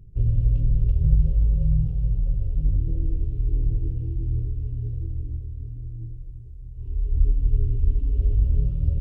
Signpost
2 oscillators, reverb.
Created with Psychic Modulation (Aethereal)
Mixed in Audacity
cavern, darkglitch, dark, fx, glitch, sound, ambient, effect, dusky, ambiance, gloomy, shape, sign, wave, raw, odds, sorrow, evil, soundscape, osc, scorn, darkness, modulate, post, dull, dismal, black